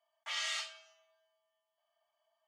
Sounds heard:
gong, percussion, musical instrument, music